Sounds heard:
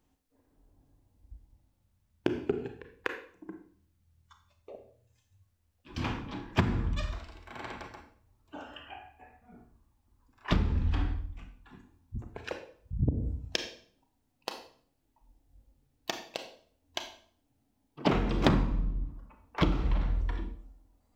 door open close, light switch